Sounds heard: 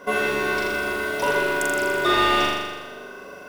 tick-tock, clock, mechanisms